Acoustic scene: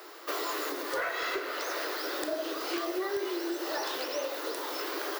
park